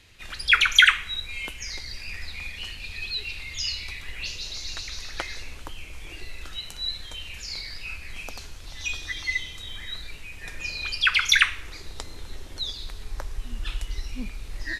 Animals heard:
Hawaii Amakihi, Iiwi, Japanese Bush Warbler, Omao, Red-billed Leiothrix, Warbling White-eye